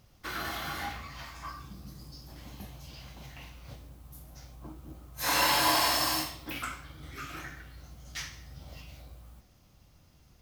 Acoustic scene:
restroom